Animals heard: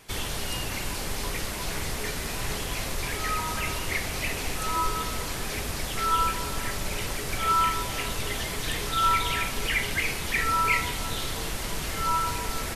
Tropical Boubou, Yellow-whiskered Greenbul